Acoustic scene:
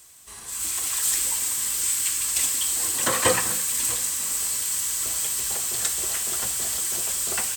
kitchen